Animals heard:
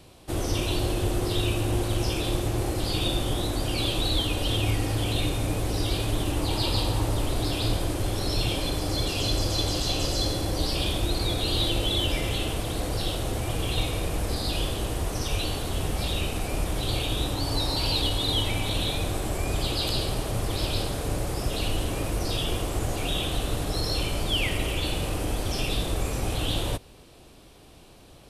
Ovenbird, Red-eyed Vireo, Veery